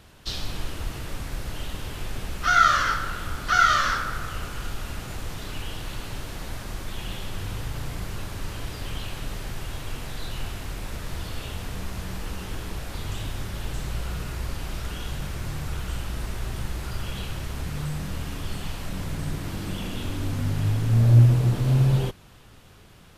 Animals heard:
American Crow, Ovenbird, Red-eyed Vireo